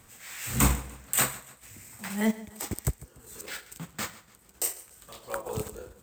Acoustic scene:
restroom